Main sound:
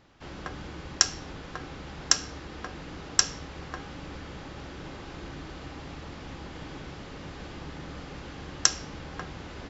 valve